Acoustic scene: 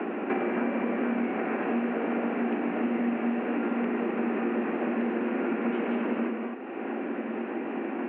residential area